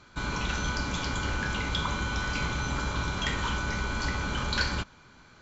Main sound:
pump